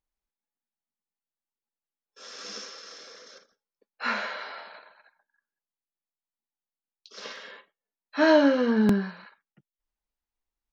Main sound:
sigh